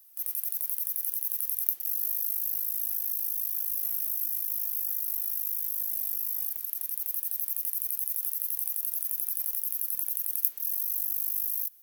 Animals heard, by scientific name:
Ducetia japonica